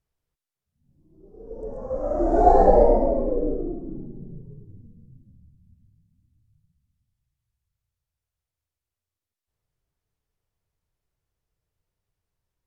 A spaceship flyby. A little doppler shift in there. A little reminiscent of a tie fighter. A bit of low end rumble on the pass.